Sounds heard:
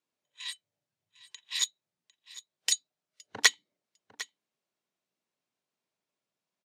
cutlery and silverware, domestic sounds and home sounds